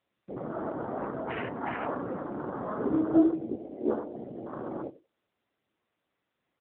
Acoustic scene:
restaurant